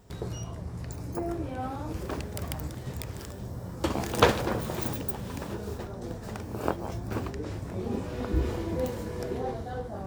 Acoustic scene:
crowded indoor